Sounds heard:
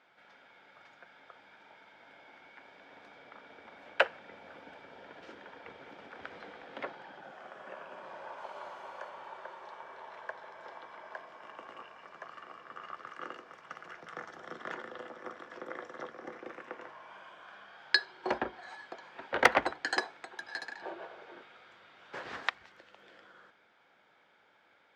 cutlery dishes, running water